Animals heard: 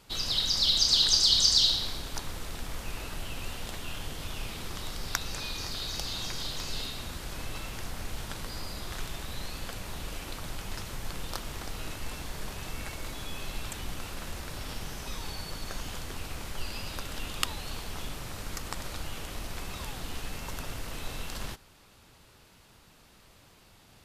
Black-throated Green Warbler, Eastern Wood pewee, Hermit Thrush, Ovenbird, Red-breasted Nuthatch, Scarlet Tanager, Yellow-bellied Sapsucker